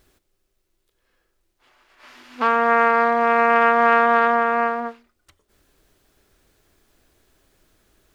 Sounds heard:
trumpet, brass instrument, musical instrument, music